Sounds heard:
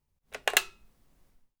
telephone, alarm